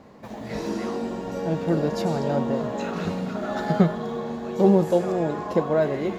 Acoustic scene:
cafe